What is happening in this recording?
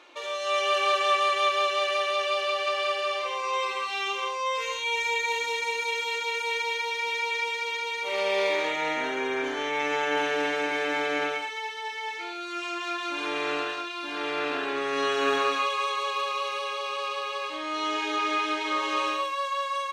Sad Loop #3
A Sad loop made in FL Studio.
2023.